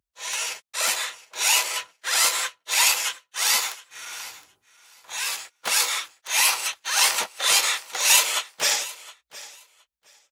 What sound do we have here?
rc car wheel turn
Servo sounds from a remote control car.